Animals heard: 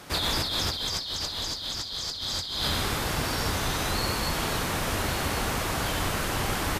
Black-throated Green Warbler, Eastern Wood pewee, Ovenbird